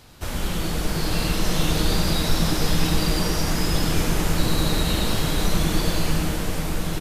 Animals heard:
Black-throated Blue Warbler, Red-eyed Vireo, Winter Wren